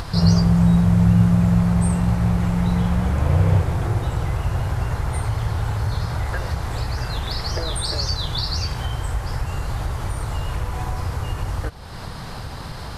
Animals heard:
Common Yellowthroat, Gray Catbird, unidentified bird